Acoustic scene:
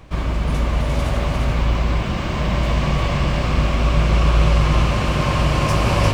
street